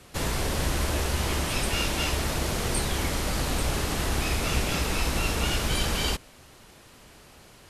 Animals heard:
Bronze-winged Parrot